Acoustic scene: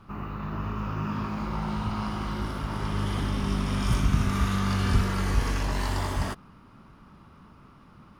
street